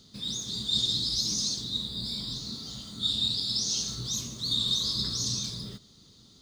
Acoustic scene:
park